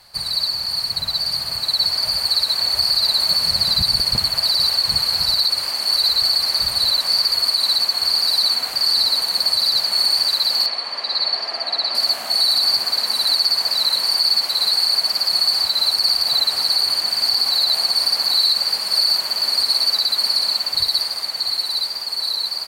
Recording of summer evening's crickets